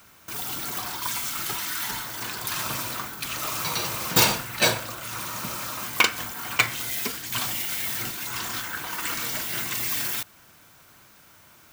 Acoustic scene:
kitchen